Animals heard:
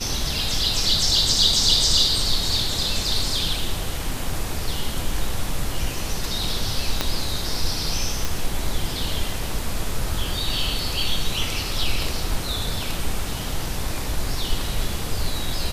Black-throated Blue Warbler, Black-throated Green Warbler, Ovenbird, Red-eyed Vireo, Scarlet Tanager